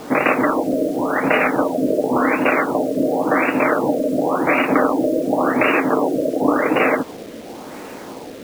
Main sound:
speech